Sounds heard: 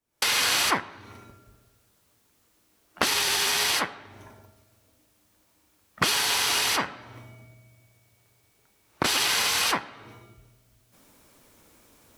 drill, power tool, tools